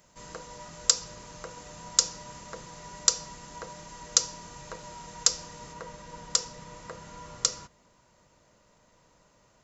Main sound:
valve